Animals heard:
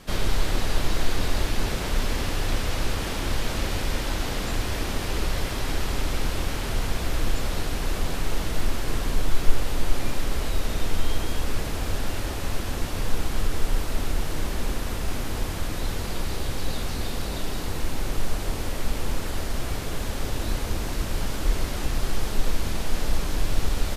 Black-capped Chickadee, Ovenbird